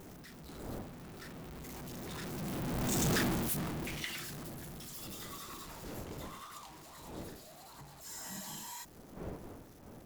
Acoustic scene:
restroom